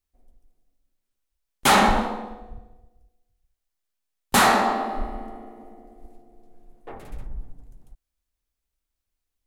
record in garage
core, drum, garage, iron, recorder, snare